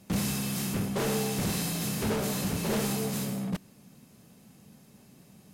aroundtheturn(bassriff)
Short drum loop I recorded using the built in mics on an H4n digital audio recorder. I also used a bass riff I found on ccmixter:
drumloop, drums, h4n, heavy, loop, noise